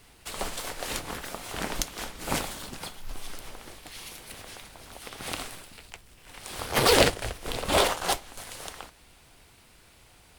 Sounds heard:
zipper (clothing), domestic sounds and home sounds